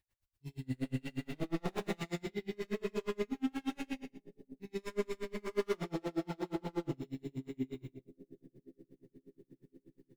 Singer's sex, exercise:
male, arpeggios